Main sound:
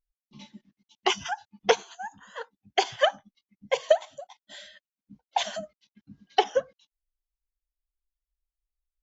cough